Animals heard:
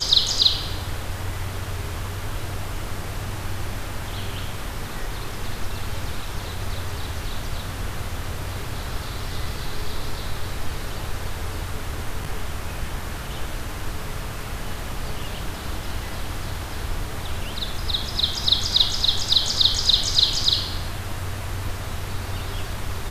Ovenbird, Red-eyed Vireo